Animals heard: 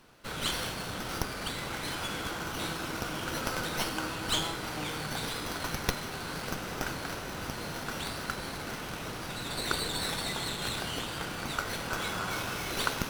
Apapane, Hawaii Akepa, Hawaii Creeper, Iiwi